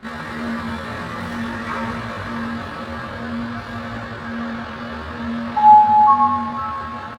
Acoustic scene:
elevator